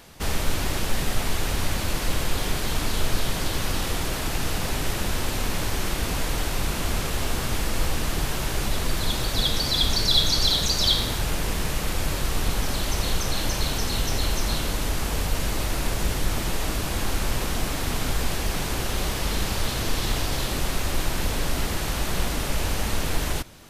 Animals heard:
Ovenbird